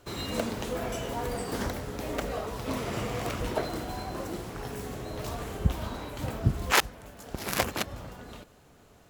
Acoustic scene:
subway station